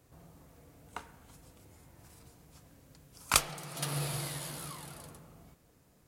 Kellokorttilaite, leimauksia / Old time clock from the 1960s, several clock in, punch in sounds, echoing
Vanha kellokorttien leimauslaite, 1960-luku. Leimauksia hieman kaikuvassa tilassa.
Paikka/Place: Suomi / Finland / Helsinki
Aika/Date: 1969
Clock, Clock-in, Field-Recording, Finland, Finnish-Broadcasting-Company, Kellokortti, Kellokorttilaite, Leimata, Leimaus, Punch-in, Soundfx, Suomi, Tehosteet, Time-clock, Voimajohdot, Yle, Yleisradio